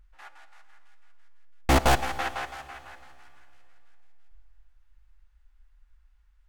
Street Banger
This sound is made by the synth itself
Country, Edge, Electronic, Field, Film, Free, Motorway